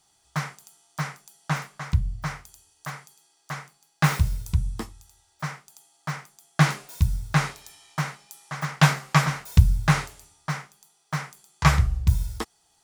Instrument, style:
drum kit, rock